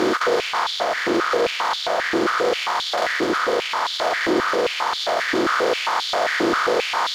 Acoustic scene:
crowded indoor